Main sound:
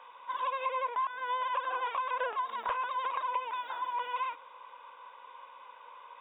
mosquito